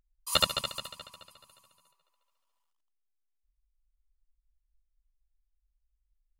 Metal Drops 2
Tweaked percussion and cymbal sounds combined with synths and effects.
Abstract, Dripping, Drops, Metal, Metallic, Percussion, Sound-Effect